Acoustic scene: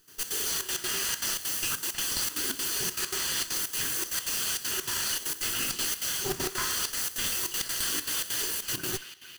restroom